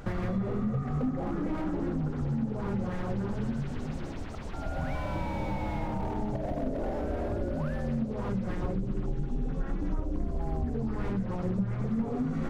ship engine 1
spaceship/ufo engine sound created using tones generated and modified in Audacity
alien, aliens, engine, science, sci-fi, scifi, ship, space, spaceship, ufo